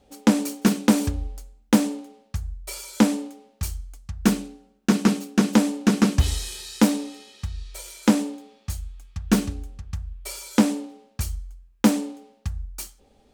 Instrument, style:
drum kit, funk